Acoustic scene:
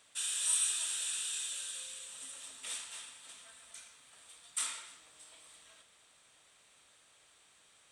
cafe